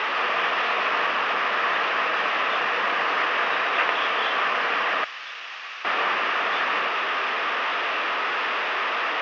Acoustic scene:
park